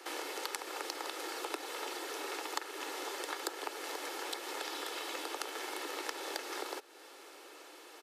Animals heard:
American Robin